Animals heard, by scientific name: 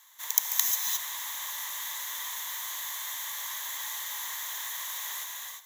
Omocestus rufipes